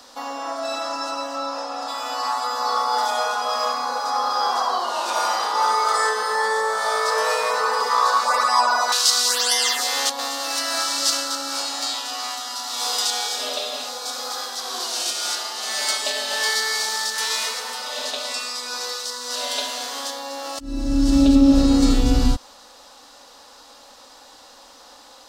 audacity base loop
couldn't get the audacity limiter to pump lol